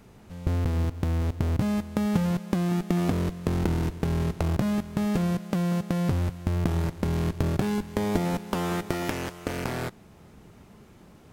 Dirty Evolver 160bpm
What a nasty, dirty little lead synth line!
Distortion, Evolving, Nasty, Resonance, TB303